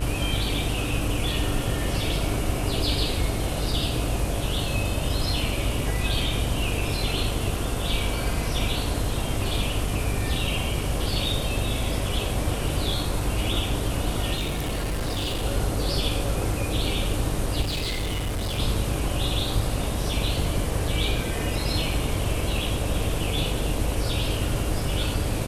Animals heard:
Red-eyed Vireo, Wood Thrush